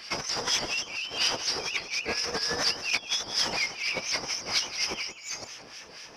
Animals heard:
Black-billed Thrush, Buff-throated Saltator, White-winged Becard